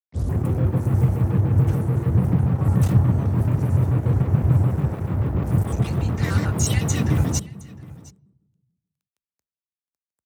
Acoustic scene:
car